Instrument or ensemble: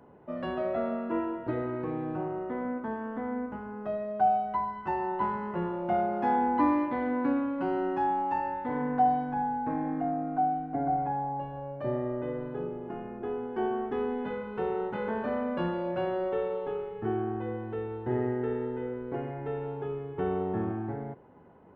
solo piano